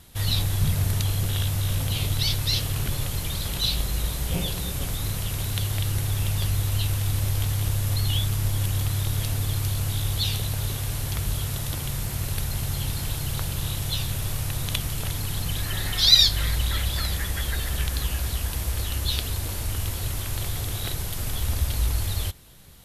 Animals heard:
Erckel's Francolin, Eurasian Skylark, Hawaii Amakihi